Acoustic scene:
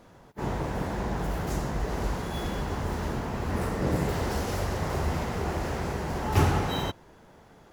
subway station